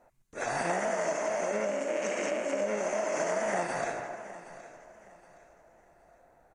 Magic Death
Evil being defeated.
monster, magic, death, evil, demonic